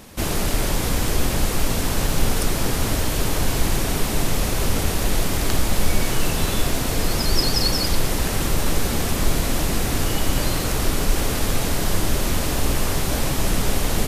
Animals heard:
Hermit Thrush, Yellow-rumped Warbler